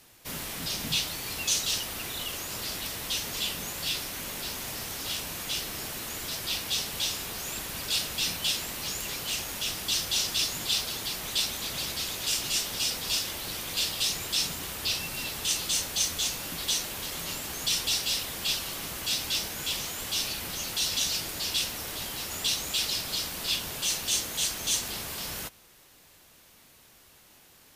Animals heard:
Mocking Cliff-Chat